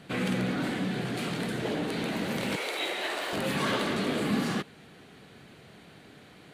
34th Street Sound Subway Installation
Sounds of the art installation in 34th Street subway station as trains go past.
new, art, subway, atmosphere, ambient, ambience, field-recording, street, city, soundscape, 34th, trains, york, noise, installation, nyc